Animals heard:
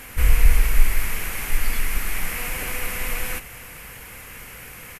Hawaii Amakihi